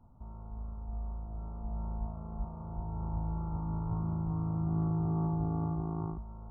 ambient bass A note
experimental, ambient, divine, pad